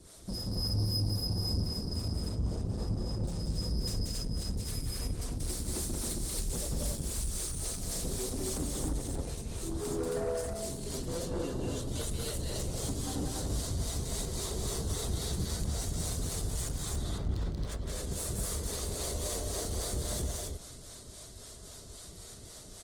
exit from motor train
som voices, whistle and wind, and steps, little reverb
machine, motortrain, outside, train